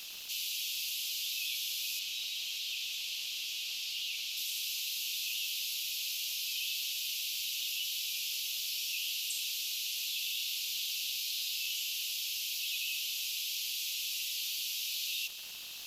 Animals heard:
Red-eyed Vireo